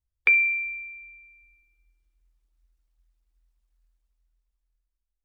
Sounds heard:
piano, keyboard (musical), musical instrument, music